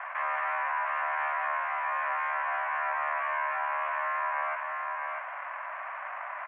Electric guitar being routed from the output of a bass amp into a Danelectro "Honeytone" miniamp with maximum volume and distortion on both.
guitar, overdrive, fuzz, chords, electric, power-chord, distortion